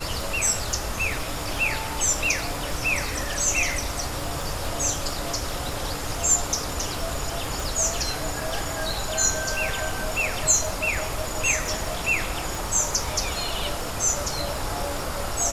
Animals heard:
Black-backed Puffback